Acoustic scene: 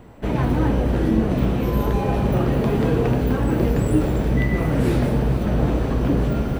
crowded indoor